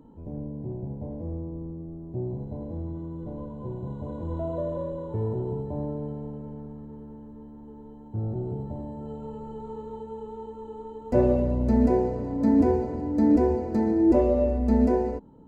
Emotional Spiritual Soundtrack - Respect
drama, cinematic, uplifting, movie, best, atmosphere, beautiful, epic, zimmer, sleep, sypmhonic, emotional, score, misterbates, nature, music, respect, film, classic, strings, relaxing, free, ambient, hybrid, ambience, soundtrack, suspense, orchestral, timpani